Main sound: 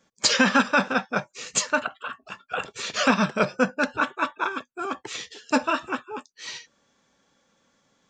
laughter